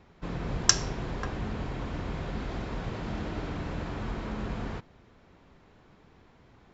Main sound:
valve